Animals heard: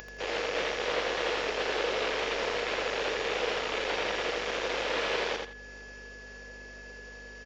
Black-faced Cotinga, Buff-breasted Wren, unidentified bird